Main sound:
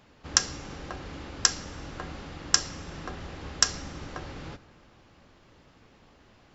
valve